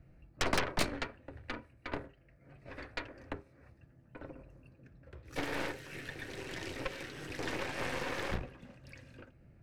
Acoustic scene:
kitchen